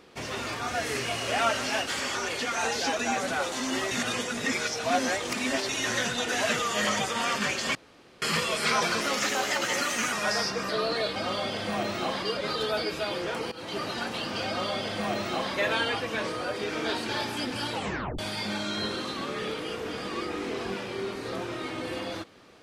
Turkish busineses Danforth Avenue Toronto
Recorded with a Roland R05 and accessory microphone as I walked along Danforth Avenue, west of Greenwood Avenue in Toronto. Walking past several Turkish businesses, soon after nightfall during Ramadan.
Canada, field-recording, night-fall, Ramadan, Toronto, Turkish-market